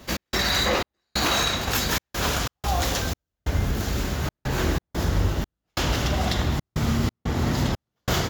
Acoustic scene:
residential area